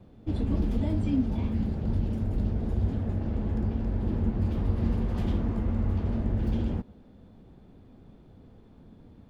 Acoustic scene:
bus